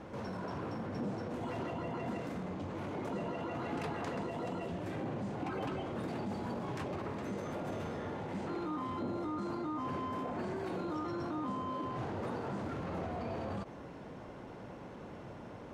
Recordings of vintage 1960-70s Pinball machines being played at the Silver Ball Museum, Asbury Park, New Jersey, Jersey Shore, USA
Sony PCM-D50